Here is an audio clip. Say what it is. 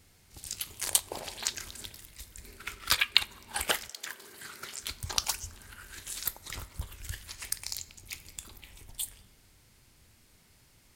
Some gruesome squelches, heavy impacts and random bits of foley that have been lying around.